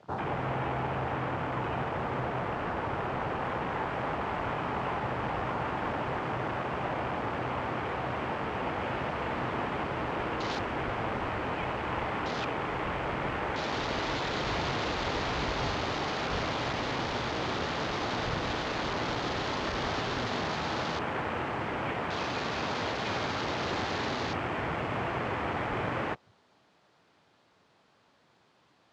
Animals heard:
Baltimore Oriole